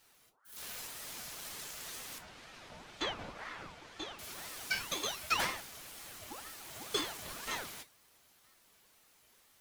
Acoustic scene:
kitchen